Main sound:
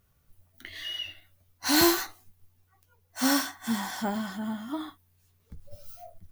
sigh